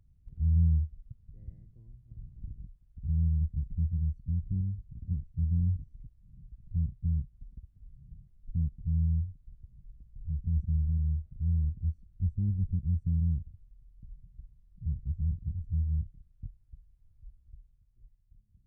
A fainted recording of an hearbeat using a DIY piezzo mic.